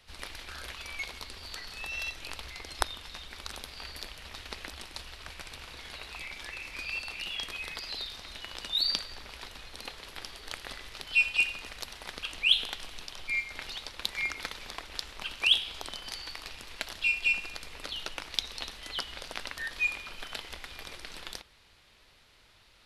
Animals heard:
Iiwi, Red-billed Leiothrix